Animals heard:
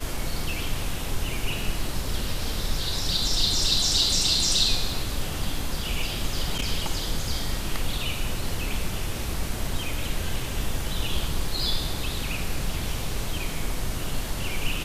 Ovenbird, Red-eyed Vireo